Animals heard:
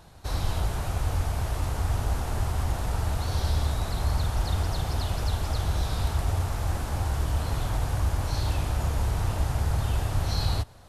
Gray Catbird, Ovenbird